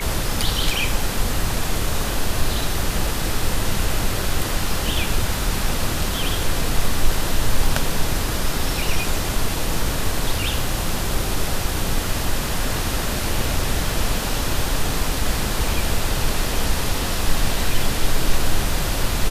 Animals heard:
Red-eyed Vireo